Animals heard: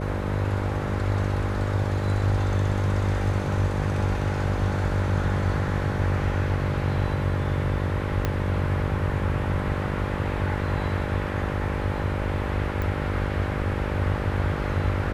Black-capped Chickadee